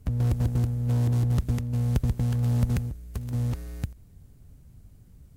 low fuzzy glitch noise from a circuit bent tape recorder